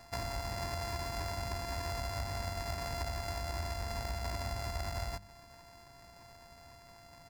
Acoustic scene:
park